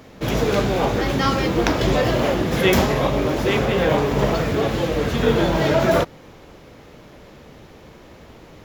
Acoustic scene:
crowded indoor